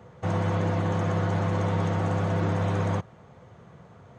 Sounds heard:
microwave